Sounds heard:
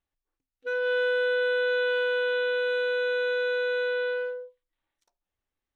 wind instrument and woodwind instrument, musical instrument, music